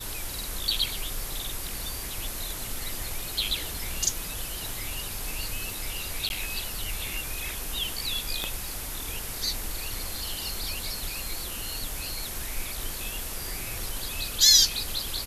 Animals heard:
Eurasian Skylark, Hawaii Amakihi, Red-billed Leiothrix